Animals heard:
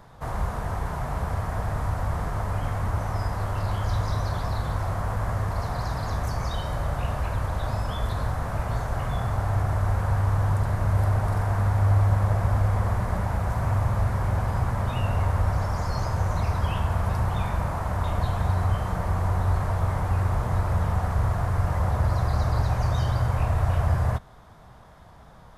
Chestnut-sided Warbler, Gray Catbird, Yellow Warbler